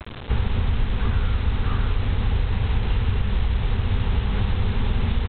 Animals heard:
American Crow, Hermit Thrush, Ovenbird, Red-eyed Vireo